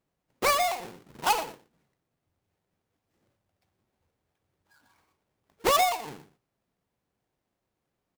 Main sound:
dog bark